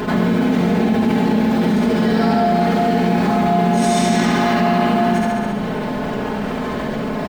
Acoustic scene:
subway station